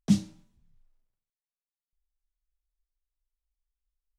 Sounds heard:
snare drum, drum, percussion, musical instrument, music